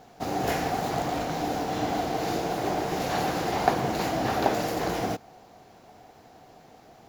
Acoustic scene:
subway station